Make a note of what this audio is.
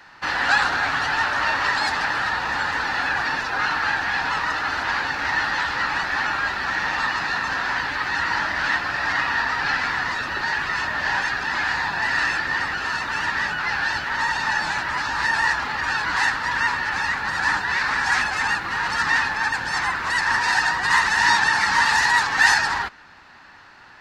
geese launching 17feb2010
Recorded February 17th, 2010, just after sunset.